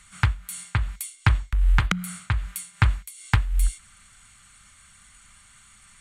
house beat 116bpm with
reverb short house beat 116bpm
beat, dance, electro, electronic, house, loop, rave, techno, trance